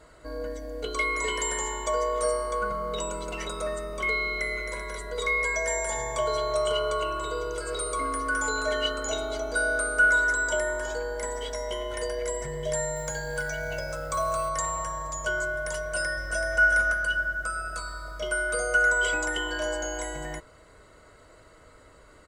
I have refurbished the 150 years old musuc box. Now a little bit richer sound, n'............ c'....... est...... pas,,,,zzzzzzzzzzzzzzz